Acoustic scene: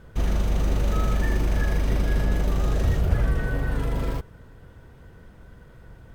bus